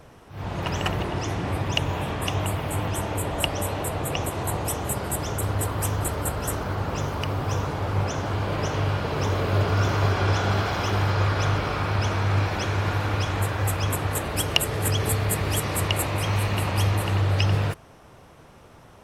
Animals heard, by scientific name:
Yoyetta celis